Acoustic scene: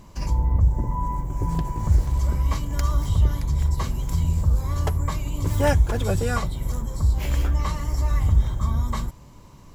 car